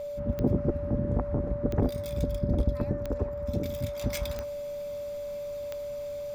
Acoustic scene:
residential area